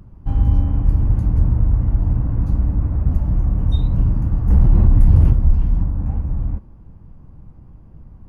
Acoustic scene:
bus